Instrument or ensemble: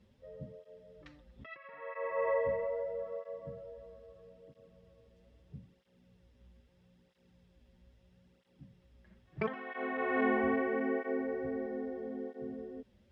electric guitar